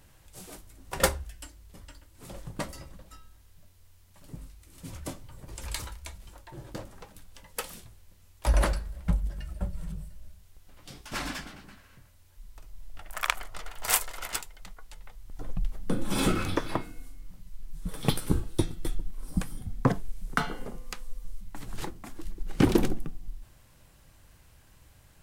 mrecord19 compressor edit
Air compressor running and shutting down.
air, compressor